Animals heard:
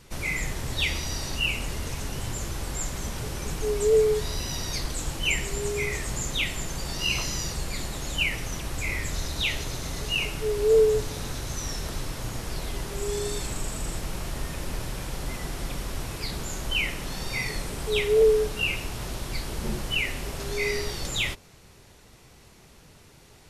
Streaked Saltator, White-tipped Dove